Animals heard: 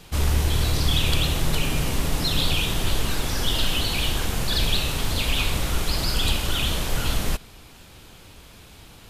Red-eyed Vireo